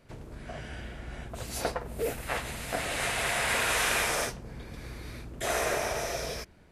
Blowing up a balloon to pop for my impulse response experiments.